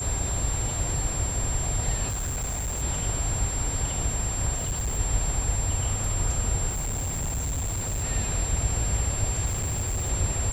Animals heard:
Gray Catbird, Red-eyed Vireo